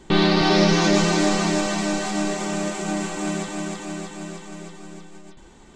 a short synth pad